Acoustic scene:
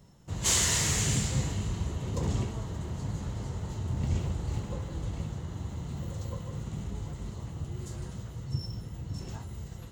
bus